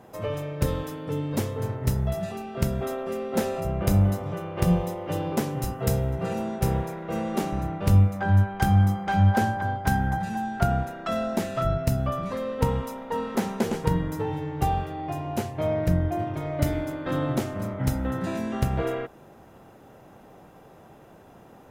Kitchen Boogie loop 1
Improvised on 3 chords in c major, real garage boogie. tested two different piano sounds. Piano 1.